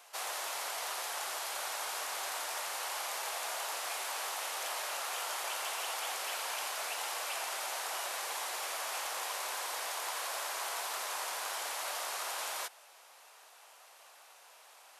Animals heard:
Great Crested Flycatcher